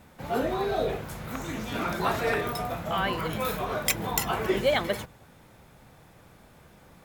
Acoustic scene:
restaurant